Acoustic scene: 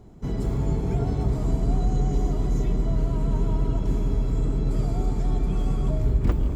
car